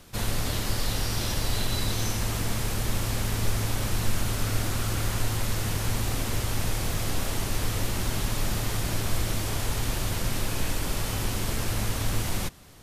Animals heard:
Black-throated Green Warbler, Hermit Thrush, Ovenbird